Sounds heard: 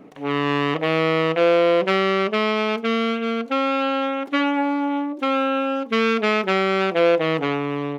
wind instrument and woodwind instrument, musical instrument, music